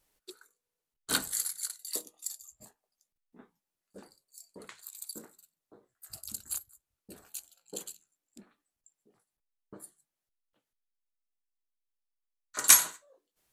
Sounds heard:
footsteps, keychain